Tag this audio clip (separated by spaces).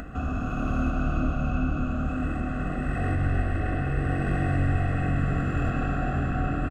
ambient creepy horror loop scary sinister spooky suspense terrifying terror thrill weird